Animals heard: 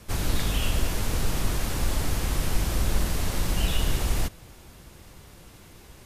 Red-eyed Vireo